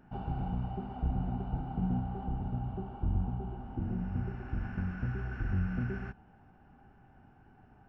Dark Synth Drone Action Mood Atmo Cinematic Film Music